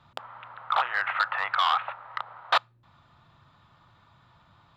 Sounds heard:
male speech and man speaking, speech, human voice